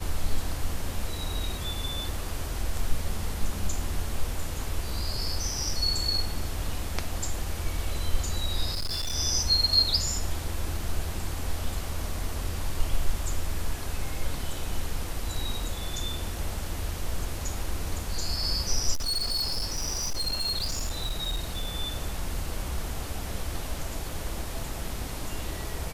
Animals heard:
Black-capped Chickadee, Black-throated Green Warbler, Hermit Thrush, Red-eyed Vireo